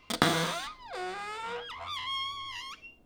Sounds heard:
cupboard open or close, domestic sounds and home sounds